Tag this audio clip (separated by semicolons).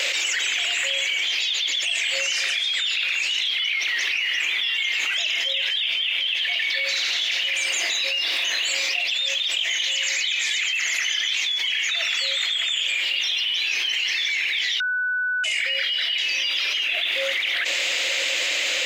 ambiance; field-recording; nature; spring